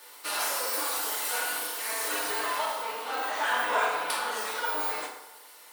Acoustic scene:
crowded indoor